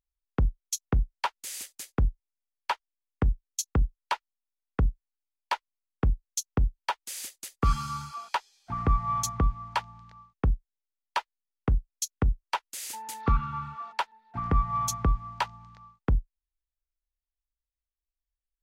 a quick simple drum loop I made in Logic Pro X. loops twice, 2nd time is with added synth samples